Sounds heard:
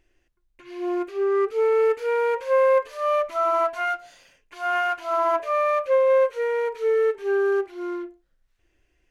wind instrument and woodwind instrument, musical instrument, music